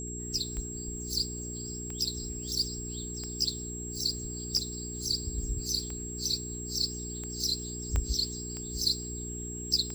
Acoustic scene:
park